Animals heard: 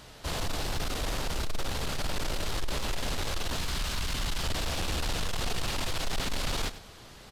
Red-eyed Vireo